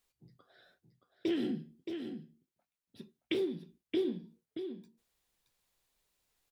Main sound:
throat clearing